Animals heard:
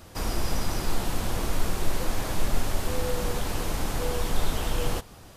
Mourning Dove, Purple Finch, Yellow-rumped Warbler